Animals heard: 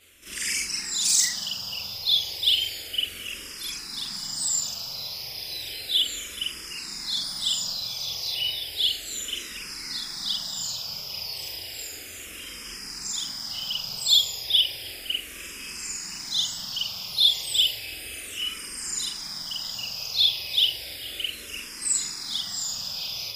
Southern Black-Flycatcher, White-browed Sparrow-Weaver